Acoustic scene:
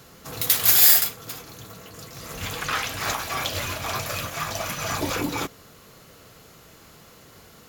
kitchen